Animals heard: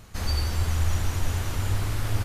Black-throated Blue Warbler, Winter Wren